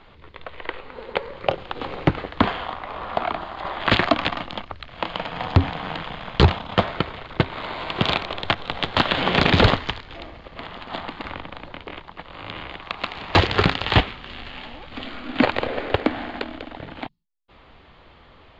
Ice 5 - Slow
Derived From a Wildtrack whilst recording some ambiences
field-recording, walk, footstep, ice, frozen, sound, step, winter, foot, freeze, frost, crack, effect, cold, snow, BREAK